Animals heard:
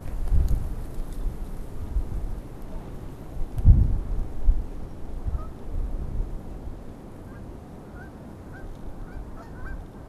Canada Goose